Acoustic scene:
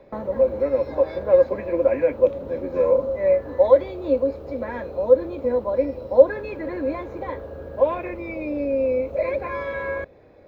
car